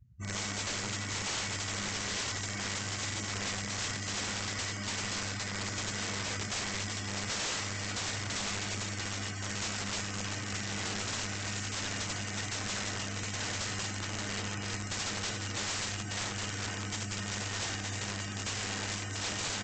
Welding 3 continious
Welding sounds made by welding with the electric current.
welder, jump, noise, electric, work, metal, spark, weld, welding, powerup, power, electrode